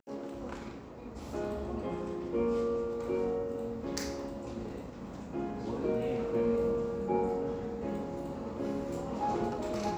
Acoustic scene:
crowded indoor